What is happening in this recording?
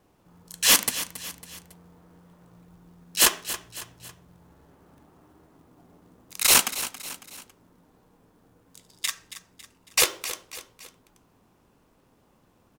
duct tape ripping
duct, rip, tape